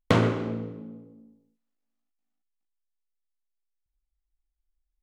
A clean HQ Timpani with nothing special. Not tuned. Have fun!!
No. 4
pauke, HQ, acoustic, percs, dry, stereo, timp, hit, one-shot, percussive, percussion, orchestra, timpani